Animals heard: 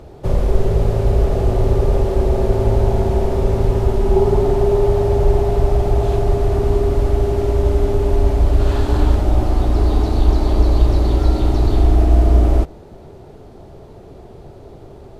Ovenbird